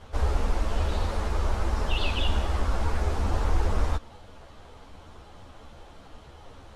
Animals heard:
Red-eyed Vireo